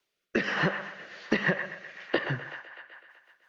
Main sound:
cough